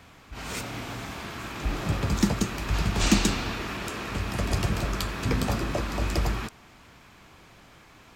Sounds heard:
keyboard typing